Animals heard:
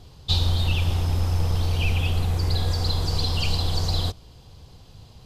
Ovenbird, Red-eyed Vireo